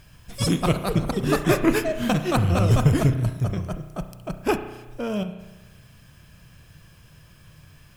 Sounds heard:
laughter, human voice